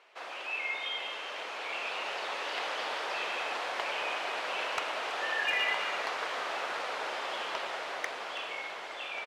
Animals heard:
American Robin, Ovenbird, Wood Thrush